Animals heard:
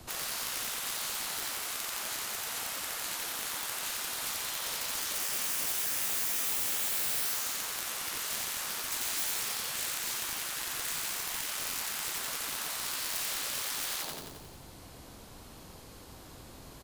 Black-throated Blue Warbler, Eastern Wood pewee, Ovenbird